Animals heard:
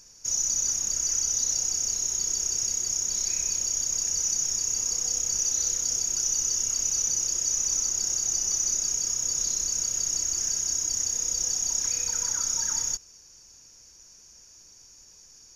Black-faced Antthrush, Gray-fronted Dove, Thrush-like Wren, unidentified bird